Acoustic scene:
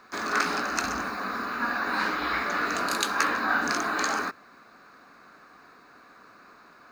cafe